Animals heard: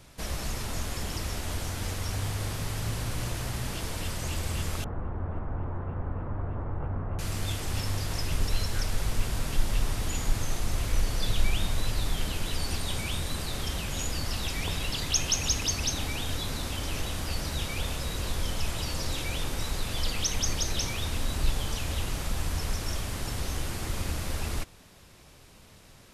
Rufous-breasted Wren